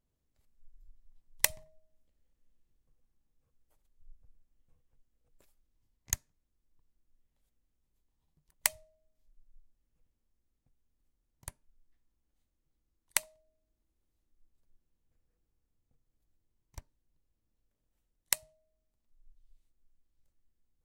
Light switch with two elements, one bassy and one resonant. Possibly good for user interface SFX.